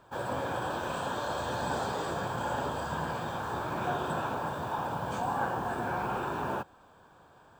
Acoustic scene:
residential area